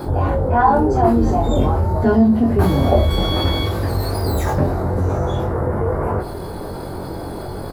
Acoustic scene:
bus